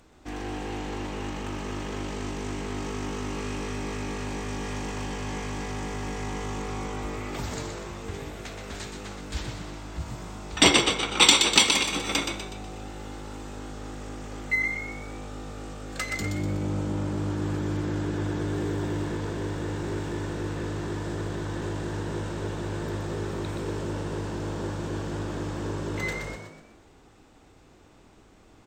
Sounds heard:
coffee machine, cutlery dishes, footsteps, microwave